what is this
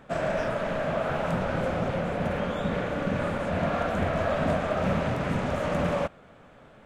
Inside the Soccer-Stadium ARENA AUF SCHALKE when FC Schalke 04 met Hannover 96, Bundesliga season 2007/2008
football, emscher, spectators, schalke, stadium, soccer